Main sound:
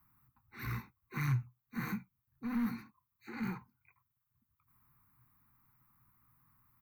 throat clearing